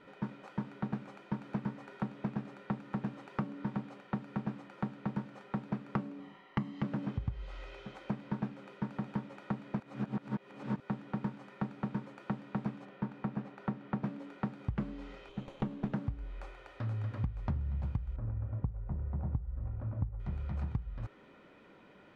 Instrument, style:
drum kit, jazz